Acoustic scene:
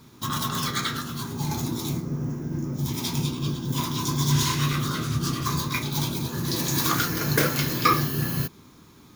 restroom